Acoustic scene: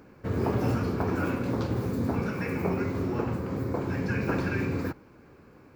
subway station